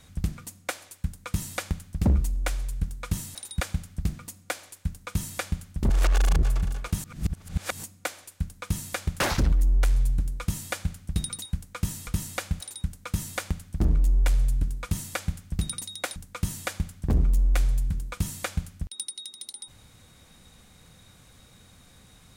sped up break using sounds from this website